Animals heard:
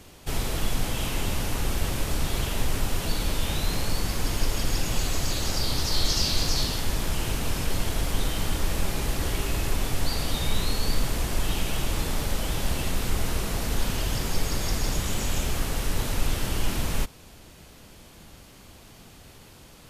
Blackburnian Warbler, Eastern Wood pewee, Ovenbird, Red-eyed Vireo